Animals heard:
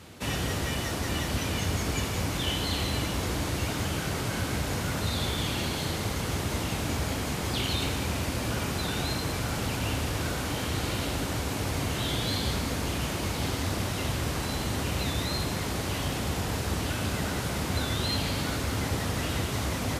American Crow, Eastern Wood pewee, Gray Catbird, Red-breasted Nuthatch, Red-eyed Vireo, Unknown